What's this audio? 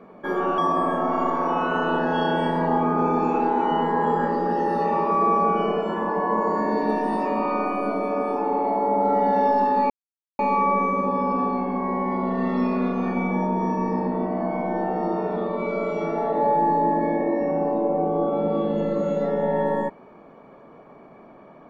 clarh tstch new S 03 EVILharmony!!!!!!!
A friend was travelling, stayed over, and brought a battered clarinet (they play saxophone usually)- I sampled, separated a few overtones, and put them back together.
chord, clarinette, melody, processed